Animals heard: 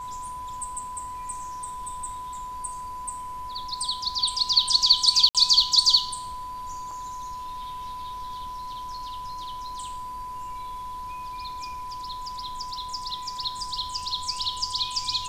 Black-capped Chickadee, Black-throated Green Warbler, Ovenbird, Tufted Titmouse, Unknown Mammal, Wood Thrush